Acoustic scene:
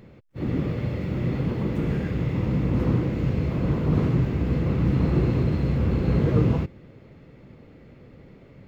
subway